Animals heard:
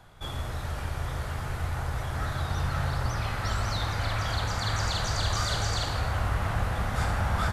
American Crow, Common Yellowthroat, Gray Catbird, Ovenbird